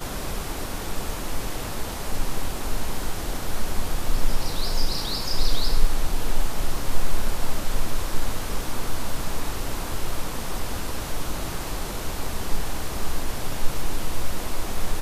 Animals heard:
Common Yellowthroat